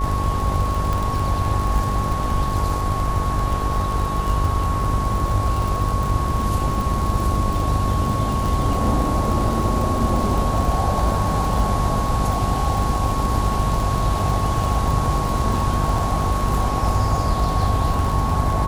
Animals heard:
Veery, Yellow Warbler